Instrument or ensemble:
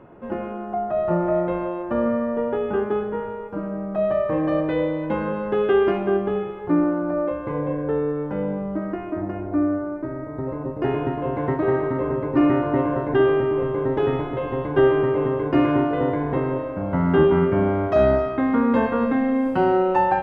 solo piano